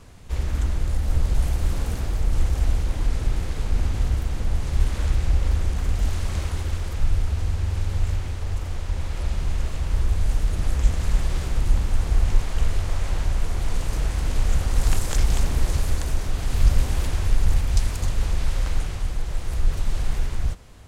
And this was a really windy day at the shore of Loch Tay in Highland Perthshire. I put some small microphones in a Rycote windshield and hung them in a bush to record the waves and the wind with a Sony HiMD MiniDisc Recorder MZ-NH 1 in the PCM mode.